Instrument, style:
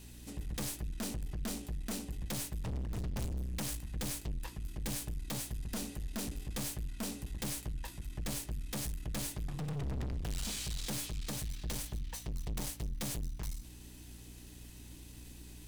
drum kit, punk